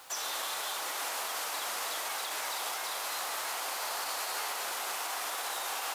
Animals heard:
Black-capped Chickadee, Ovenbird